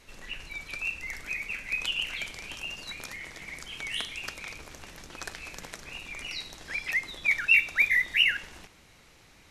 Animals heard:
Red-billed Leiothrix